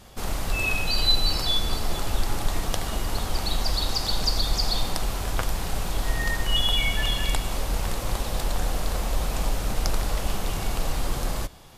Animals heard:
Hermit Thrush, Ovenbird